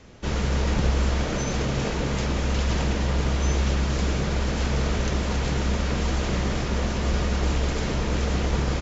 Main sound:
fan